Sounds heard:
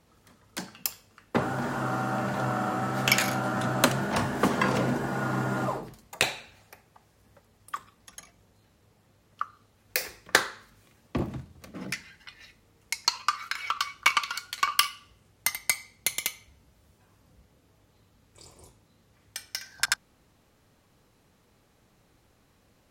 coffee machine, cutlery dishes